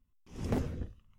A fast rolling chair rolling on a wooden floor.
{"fr":"Chaise de bureau rapide","desc":"Une chaise à roulettes roulant rapidement sur du parquet.","tags":"chaise bureau roulettes rouler roues"}